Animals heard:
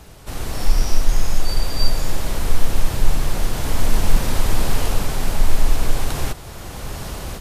Black-throated Green Warbler